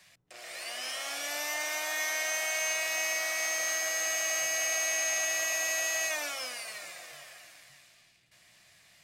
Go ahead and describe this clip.
vibrating sander and saw tool
A vibrating saw or sanding tool
shake, sander, vibrating, rub